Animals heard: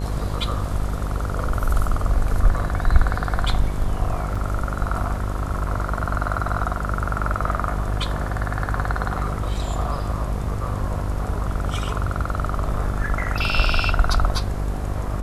Common Grackle, Eastern Phoebe, Red-winged Blackbird, unidentified bird